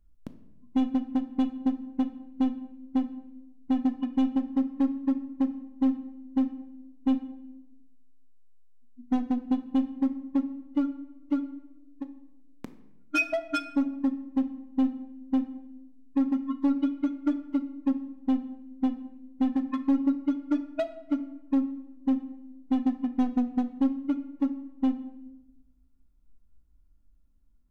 Third Bird Synth 04
Alien birds warbling.